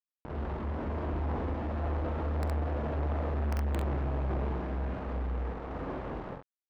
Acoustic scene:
subway station